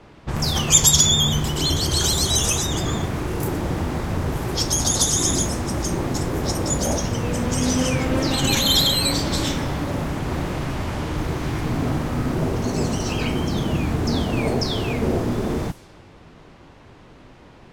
A small group of Black-handed Spider Monkeys calling to each other, with a cardinal and traffic in the background. Recorded with a Zoom H2.
cardinal, field-recording, monkey, primates, spider-monkey, traffic, zoo